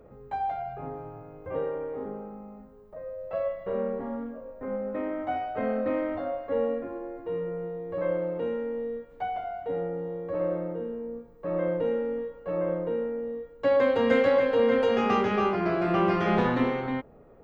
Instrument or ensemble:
solo piano